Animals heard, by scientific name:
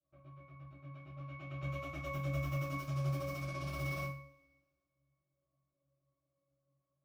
Platystolus martinezii